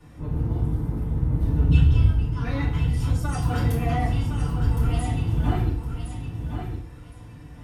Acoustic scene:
car